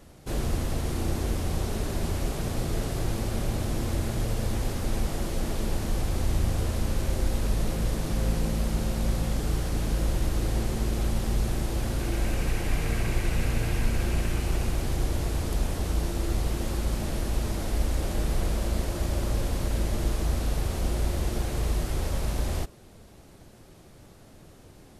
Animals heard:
Red-bellied Woodpecker